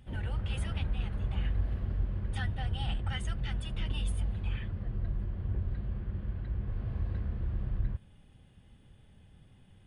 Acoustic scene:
car